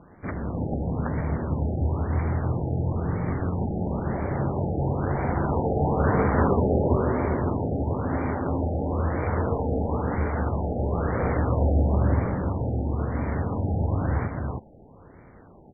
ROAD NOISE
asphalt, car-pass, street-noise, highway, street-sfx, road, cars-pass, highway-sound, street-corner, sidwalk